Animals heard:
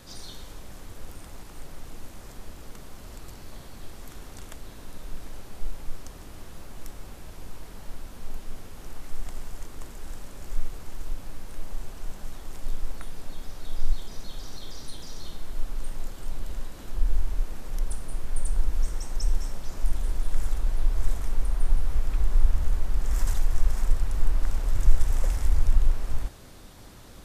Eastern Chipmunk, Ovenbird